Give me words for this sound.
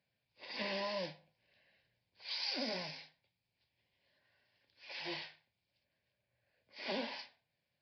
This sound was recorded by the use of a Tascam. It is a person blowing their nose into a tissue. There's a variety of choices to choose from.
blow, ill, blowing, flu, sick, nose, OWI, cold